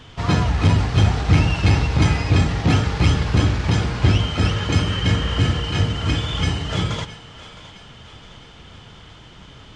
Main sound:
drums